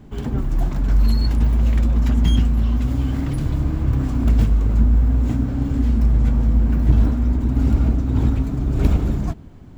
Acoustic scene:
bus